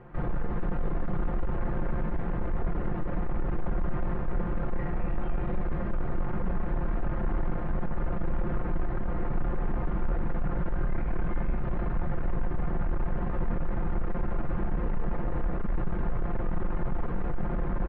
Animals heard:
Ovenbird, Swainson's Thrush